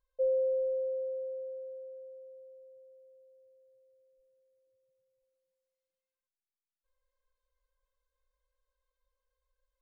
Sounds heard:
keyboard (musical), musical instrument, music